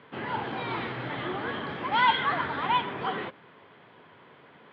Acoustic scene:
park